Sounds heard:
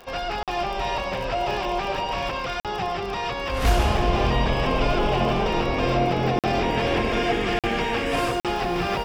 singing, musical instrument, human voice, music